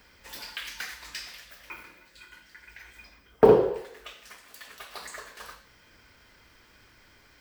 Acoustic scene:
restroom